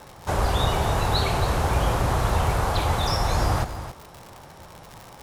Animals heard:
Gray Catbird